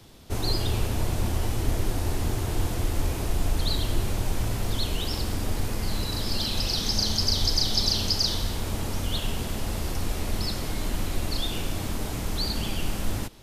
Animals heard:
Ovenbird, Red-eyed Vireo